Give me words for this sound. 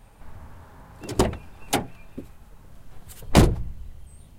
Field recording of a car door opening and closing.